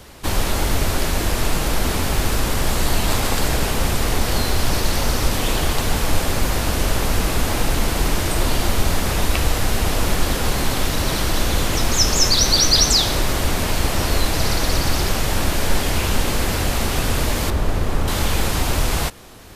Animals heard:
Black-throated Blue Warbler, Chestnut-sided Warbler, Eastern Wood pewee, Ovenbird